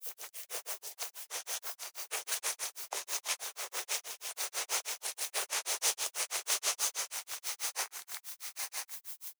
walking through autumn leaves
Walking through the crunchy autumn leaves
autumn, crunch, crunchy, foot, footstep, leaf, leaves, trees, walk, walking